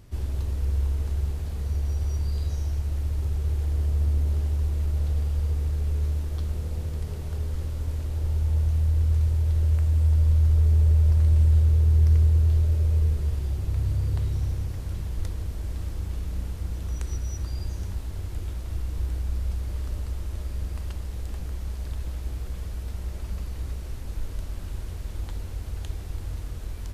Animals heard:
Black-throated Green Warbler